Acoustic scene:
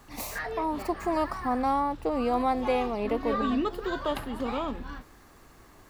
park